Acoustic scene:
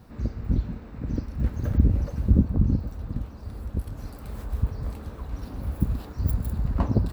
residential area